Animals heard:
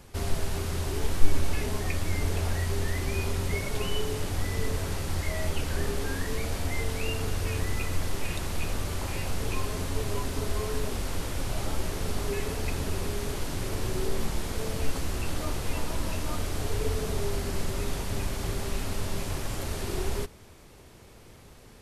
Yellow-backed Oriole